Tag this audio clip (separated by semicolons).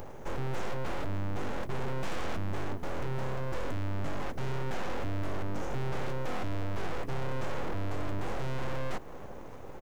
Major; Nova; Bossa; 90bpm; SS; C; EMG; Guitar; 89; 9